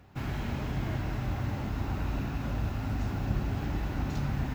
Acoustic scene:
street